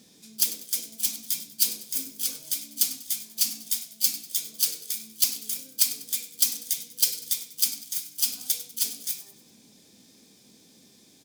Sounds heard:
rattle (instrument), percussion, musical instrument, music